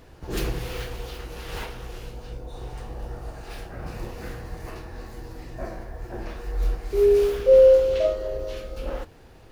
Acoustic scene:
elevator